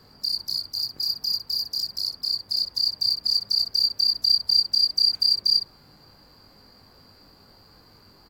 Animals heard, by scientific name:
Gryllus bimaculatus